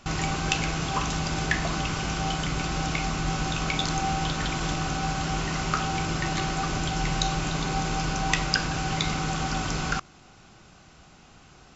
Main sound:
pump